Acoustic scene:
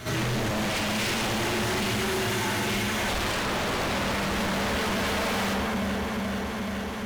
restroom